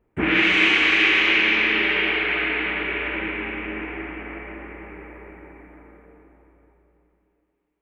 ⇢ GREAT Fx Gong 1
Fx Gong. Processed in Lmms by applying effects.
cinematic-gong, gong, gong-cinematic, gong-fx, gong-sfx, gong-temple, shaman, temple-gong